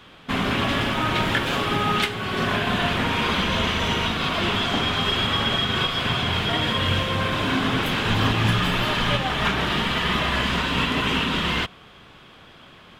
GRabación de una taqueria nocturna. Field-recording of a night taqueria
restaurant, restaurante, taqueria